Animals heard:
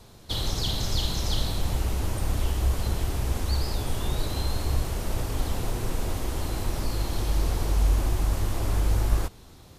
Black-throated Blue Warbler, Eastern Wood pewee, Ovenbird